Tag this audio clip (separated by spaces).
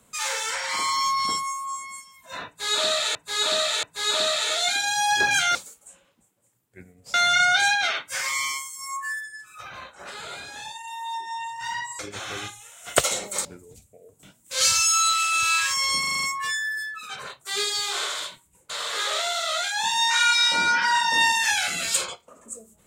Opening Closing Close Gate Creepy Squeak Garage Door Creaking Open Horror Squeaking Metal Creak